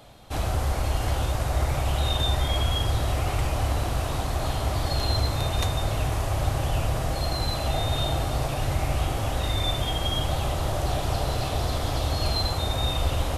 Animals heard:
Black-capped Chickadee, Ovenbird